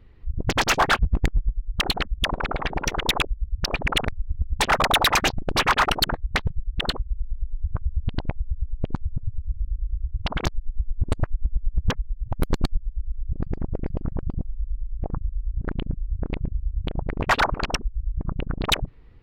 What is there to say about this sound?
This sound is a really slippery one. It consists of two saw tooth waveforms set in different pulse lengths, the audio out is then fed straight into the filter section of the subtractor. LFO 1 controls the filter as well. Another subtractor uses it's LFO to control the FM amount on Subtractor 1.